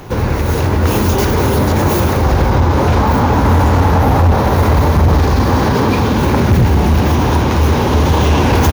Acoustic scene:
street